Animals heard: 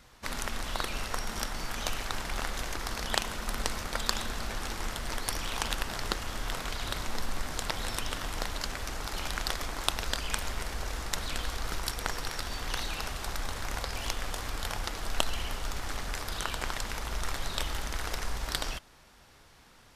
Black-throated Green Warbler, Red-eyed Vireo